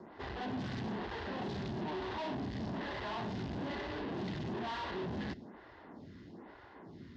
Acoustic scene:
crowded indoor